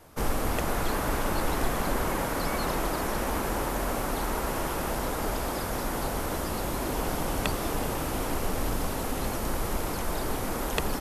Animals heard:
Yellow-fronted Canary